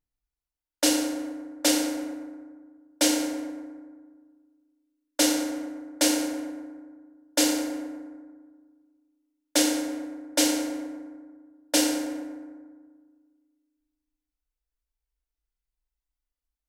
Trap Snare, 110 BPM
Drill, Snare, Trap